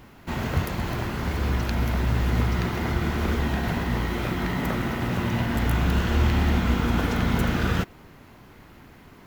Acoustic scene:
residential area